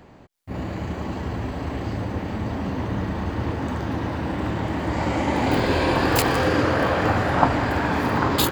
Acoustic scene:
street